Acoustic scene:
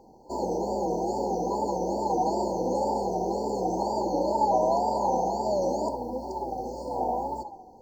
cafe